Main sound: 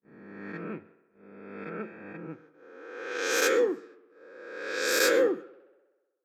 sneeze